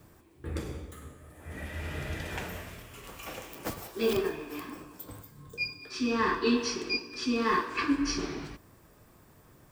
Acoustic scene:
elevator